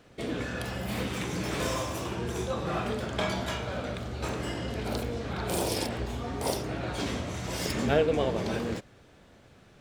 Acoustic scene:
restaurant